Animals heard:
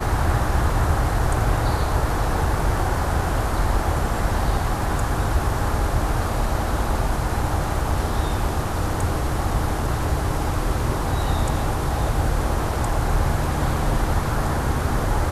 Blue Jay